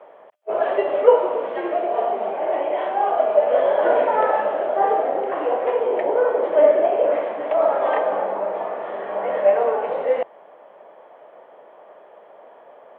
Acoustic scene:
cafe